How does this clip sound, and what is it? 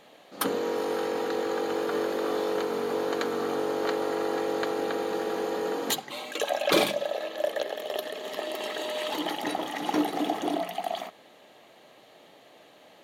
Coffee machine brewing